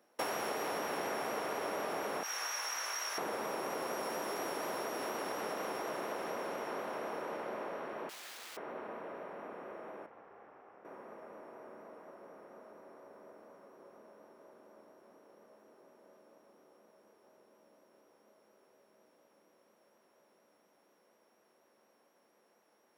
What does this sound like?
ill wind
A cold wind made purely with synth sounds - part of my Strange and Sci-fi pack which aims to provide sounds for use as backgrounds to music, film, animation, or even games.
synth, noise